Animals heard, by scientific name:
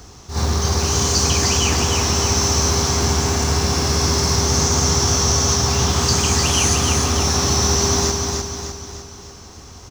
Magicicada tredecassini